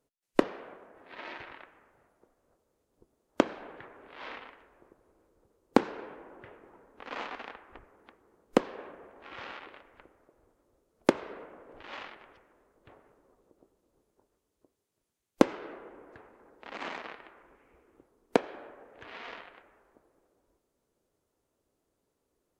Fire Cracker Show part1
Part of a 4th of July fire cracker show.
4, boom, cracker, day, fire, independance, july, pop, rocket, show